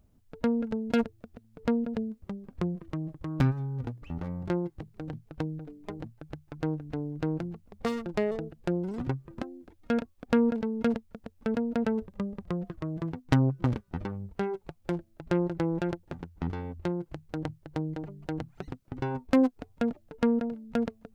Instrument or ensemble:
acoustic guitar